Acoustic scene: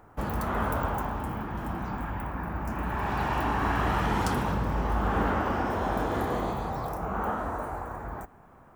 street